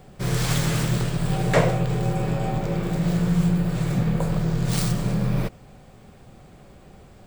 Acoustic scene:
elevator